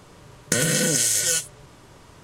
fart poot gas flatulence flatulation explosion noise weird
beat, car, computer, fart, flatulence, gas, weird